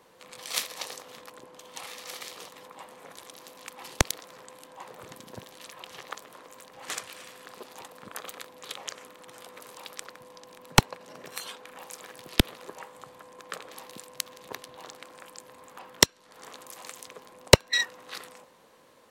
The sound of cereal in a bowl with milk being pushed around with a spoon.
It sounds a bit like squelching gore or worms writhing in gore. unfortunately it has the occasional pop.